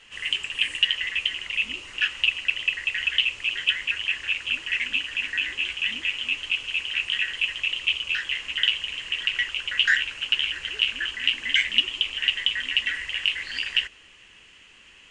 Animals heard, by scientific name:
Boana bischoffi, Dendropsophus minutus, Leptodactylus latrans, Sphaenorhynchus surdus